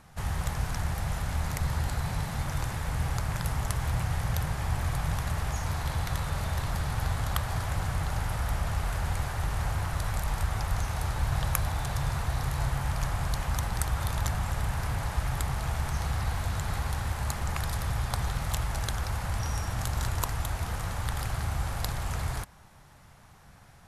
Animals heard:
Black-capped Chickadee, unidentified bird